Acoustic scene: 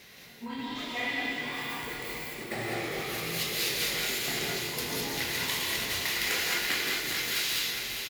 elevator